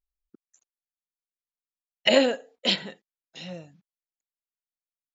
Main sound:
throat clearing